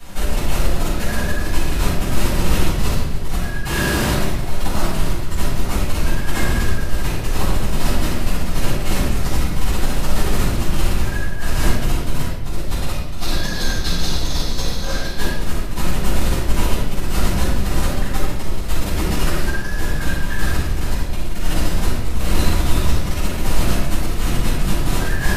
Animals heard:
Black-throated Green Warbler, Blue Jay, Ovenbird